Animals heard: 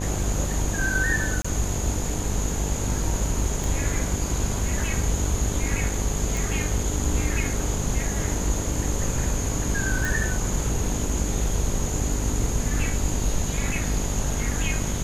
Long-tailed Manakin